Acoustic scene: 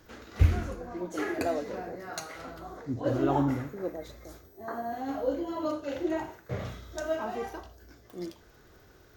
restaurant